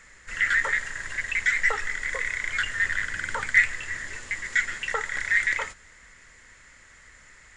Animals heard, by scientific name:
Boana bischoffi, Boana faber, Sphaenorhynchus surdus